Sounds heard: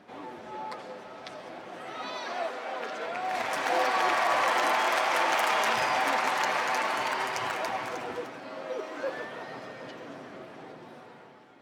applause, crowd, cheering, human group actions